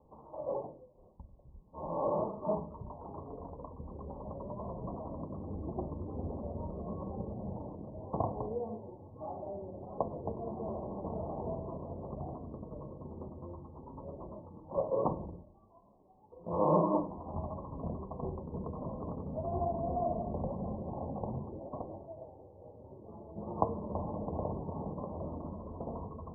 Hospital Sliding Door Open & Close with general ambiance v2
Recording of Hospital Sliding Door with general ambiance.
Recorded with Rode NTG 2 mic, recorder used Zoom h6
close, closing, creak, door, doors, hospital, open, opening, sliding-door, squeak, squeaky, wooden